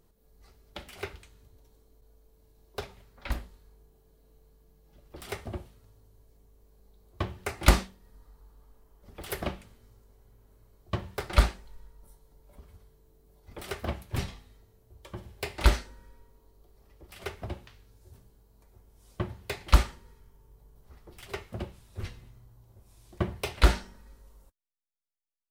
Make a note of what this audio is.
opening and closing an oven with a few variations